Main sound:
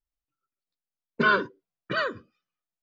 cough